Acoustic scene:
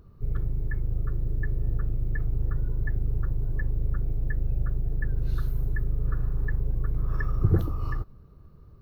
car